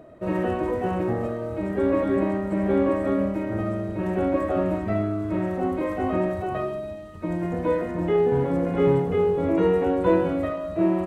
Welte Mignon Piano
During the second half of the nineteenth century, the firm of Michael Welte und Söhne in Freiburg-im-Breisgau, southern Germany, achieved world renown as a manufacturer of orchestrions. Over several decades it built up a skilled workforce, both for the construction of the instruments and for the arrangement of the music rolls which caused them to play. So in 1904, it was ideally placed to develop an experimental piano playing device, with the aim of reproducing the recorded performances of the finest pianists of the day. What we now know as the Welte-Mignon was originally called, quite simply, the Mignon, an essentially French word meaning both small and pleasing, to distinguish it from the firm's other instruments, which were all considerably larger.
Pianist: Eugen D'Albert (1864 - 1932)
Instrument: Deutsches Musikautomaten Museum Bruchsal (Germany)
Recording: Tascam HD-P2 and BEYERDYNAMIC MCE82